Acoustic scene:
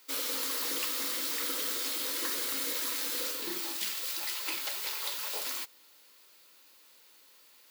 restroom